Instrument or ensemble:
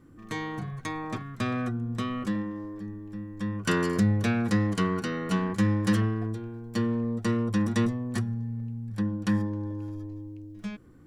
acoustic guitar